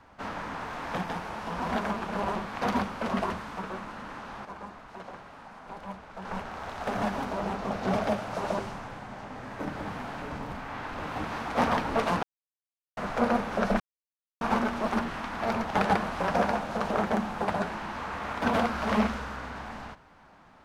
GGB SE approach SAE T02
Ambient recording of the Golden Gate Bridge in San Francisco, CA, USA facing the southeast approach: traffic noise mid-day. Recorded December 18, 2008 using a Sony PCM-D50 recorder with wind sock.